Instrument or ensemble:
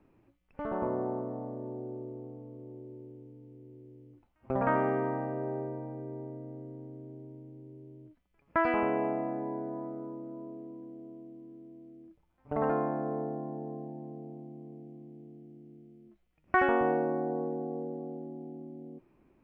electric guitar